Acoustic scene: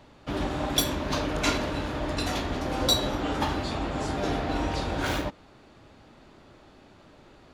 restaurant